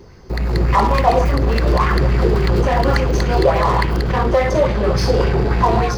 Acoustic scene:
subway